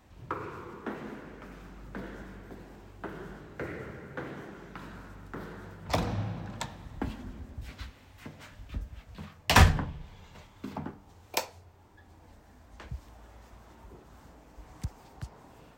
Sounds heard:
door open close, footsteps, light switch